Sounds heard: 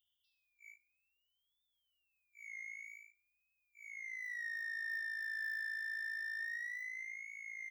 animal